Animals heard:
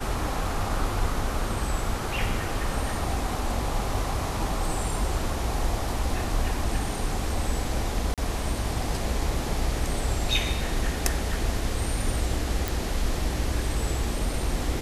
American Robin